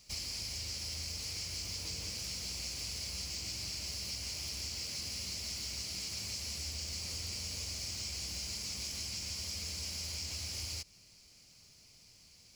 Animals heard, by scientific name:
Cicada orni